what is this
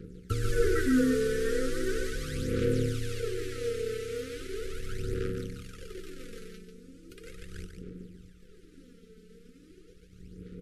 Santur Arpegio
Arpegio performed on a persian santur, recorded with an oktava mk012 mic.